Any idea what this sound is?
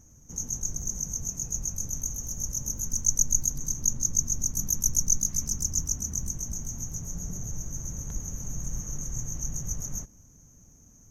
Crickets sounds. While recording,Fanny moves around (swing?.the idea is...experiencing with our body + nature, trying not to use software to create effects.